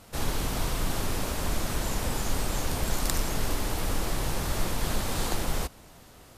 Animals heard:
Blackburnian Warbler